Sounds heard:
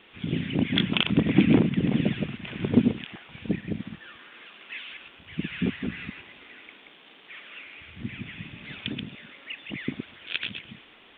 bird vocalization and bird call and bird song, bird, wild animals, animal